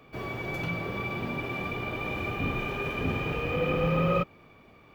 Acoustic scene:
subway